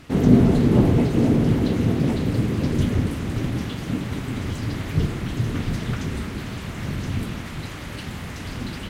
Rolling Thunder Dec 2007 3
This recording is more rain than thunder. Rain on paving with thunder. I will upload the uncompressed version if anyone is interested.
field-recording, thunder, atmosphere